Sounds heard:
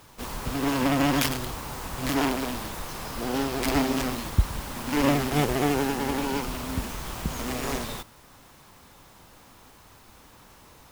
insect, wild animals, animal